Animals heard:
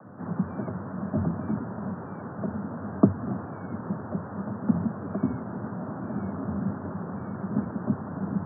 Red-cheeked Cordonbleu